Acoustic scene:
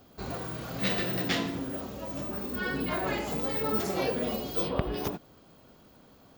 cafe